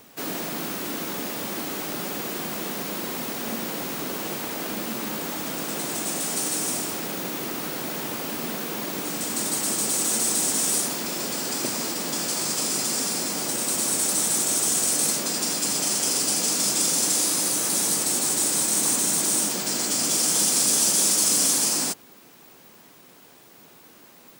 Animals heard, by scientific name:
Chorthippus eisentrauti